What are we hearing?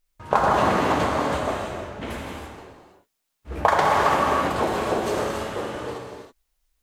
Bowling: Here we have the sounds of a bowling ball hitting the pins in a bowling alley. Not only do you hear the loud crash when contact is being made by the ball but you also hear the pins scatter. There are different variations of the ball hitting the pins to accommodate the user's preferences. They vary in tempo and amplitude. Recorded with the Zoom H6, Rode NTG. Great to add some fun to a soundscape.